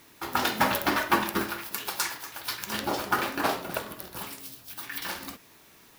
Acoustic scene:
restroom